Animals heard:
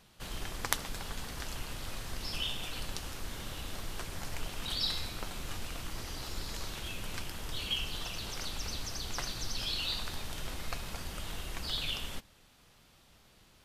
Chestnut-sided Warbler, Ovenbird, Red-eyed Vireo